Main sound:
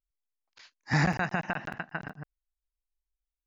laughter